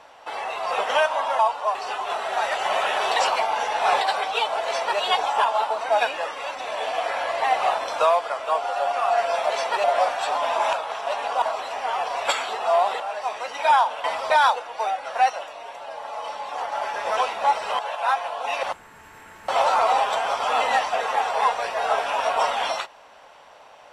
16.09.2010: about 21.00. the sound of political-religious gathering in front of Polish parliament in Warszawa recorded via internet during on-line live transmission.